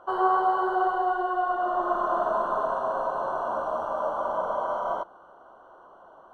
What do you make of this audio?
moaning ghost
fear, moaning, haunted, creepy, ghost, scary, horror, phantom, nightmare, spooky